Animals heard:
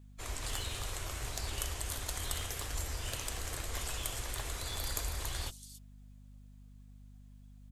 Eastern Wood-Pewee, Red-eyed Vireo